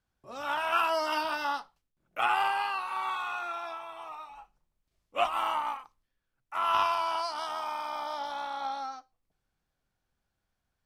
Sebastian Denzer - Scream
Scream of pain, falling or other emotions of a character in a war video game.
anger, animal, cartoon, character, english, game, game-voice, language, scream, shout, speak, violence, violent, vocal, voice